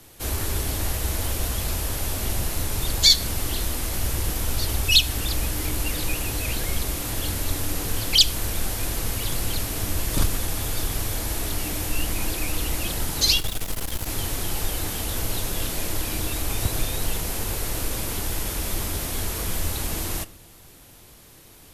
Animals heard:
Chinese Hwamei, Hawaii Amakihi, House Finch